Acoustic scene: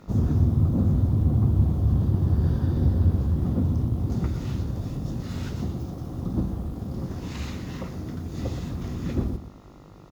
car